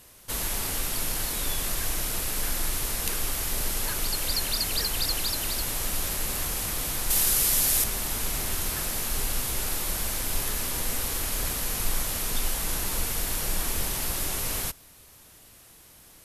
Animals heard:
Hawaii Amakihi